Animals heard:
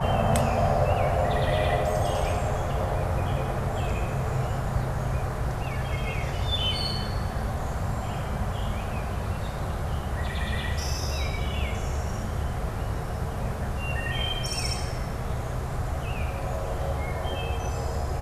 American Robin, Wood Thrush